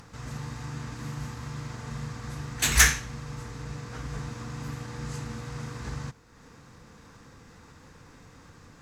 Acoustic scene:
restroom